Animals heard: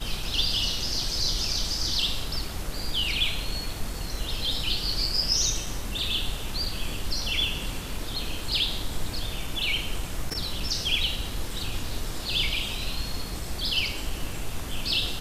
Black-throated Blue Warbler, Eastern Wood pewee, Ovenbird, Red-eyed Vireo